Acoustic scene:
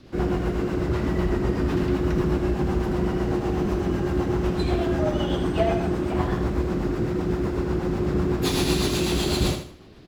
subway